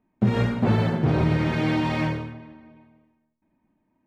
Stereotypical drama sounds. THE classic two are Dramatic_1 and Dramatic_2 in this series.
cinema, cinematic, drama, dramatic, dun-dun-dun, film, movie, orchestral, suspense, tension